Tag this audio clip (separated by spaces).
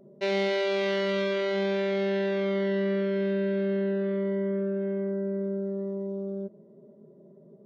distorted distorted-guitar distortion guitar guitar-notes single single-notes strings